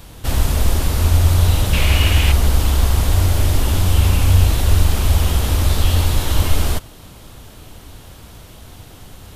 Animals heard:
Red-eyed Vireo